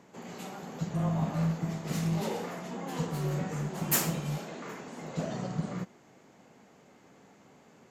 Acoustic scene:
cafe